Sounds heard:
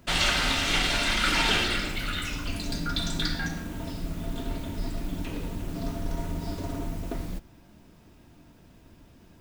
toilet flush, domestic sounds and home sounds